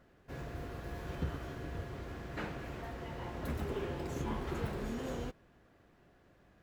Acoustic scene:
subway